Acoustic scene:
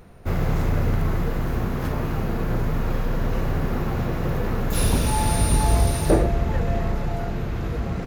subway